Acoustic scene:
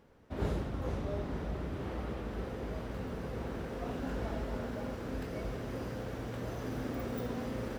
subway station